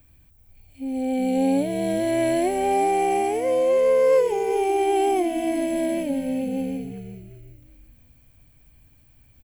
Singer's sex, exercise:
female, arpeggios